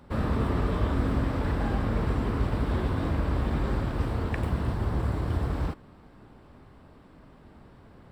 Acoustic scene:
residential area